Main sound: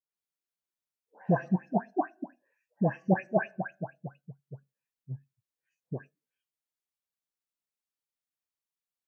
laughter